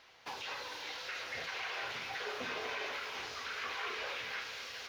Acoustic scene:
restroom